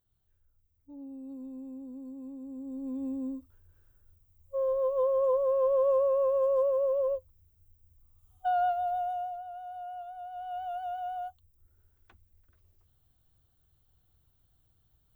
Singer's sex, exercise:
female, long tones